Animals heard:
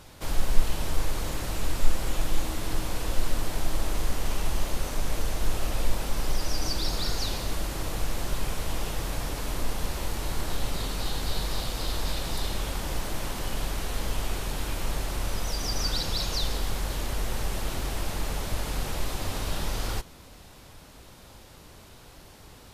Black-and-white Warbler, Chestnut-sided Warbler, Ovenbird